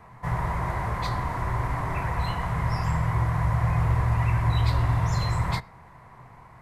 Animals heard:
Gray Catbird, Red-winged Blackbird